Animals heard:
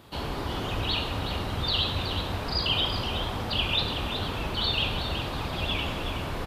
Dark-eyed Junco, Red-eyed Vireo